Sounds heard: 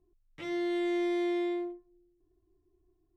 bowed string instrument, musical instrument, music